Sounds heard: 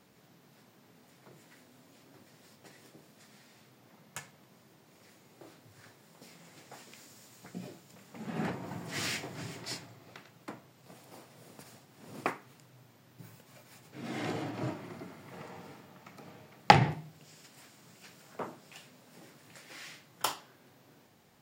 light switch, wardrobe drawer open close